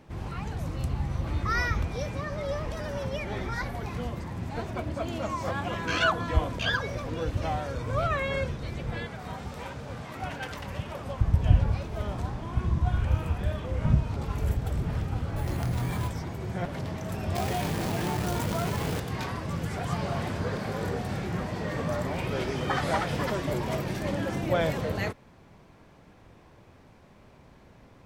VA State Fair # 4 (Walk Through Crowd)
Random bits of conversation, screaming children, etc.
crowd, fair, state, virginia